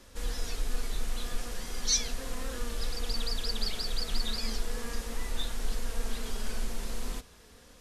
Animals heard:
Hawaii Amakihi